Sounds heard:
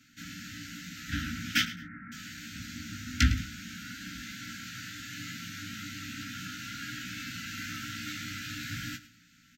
vacuum cleaner, wardrobe drawer open close